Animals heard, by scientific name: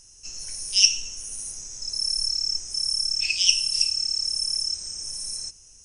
Dendropsophus minutus